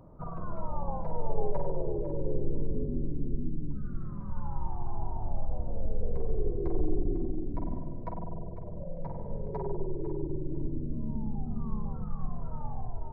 used to illustrate a baby drinking milk in slow motion